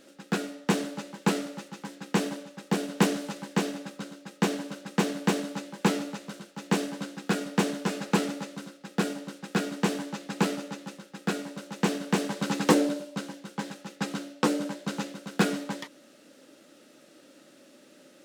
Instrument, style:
drum kit, rock